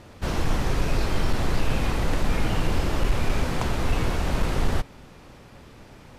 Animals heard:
American Robin